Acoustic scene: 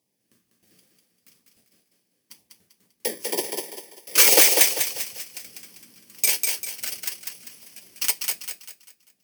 kitchen